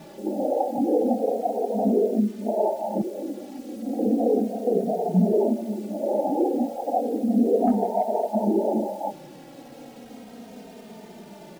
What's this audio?
A heart sonogram…but the patient doesn't seem to be human. Sample generated via computer synthesis.
Beat, Weird, Synthetic, Sonogram, MRI, Alien, Strange, Sci-Fi, Heart, Inhuman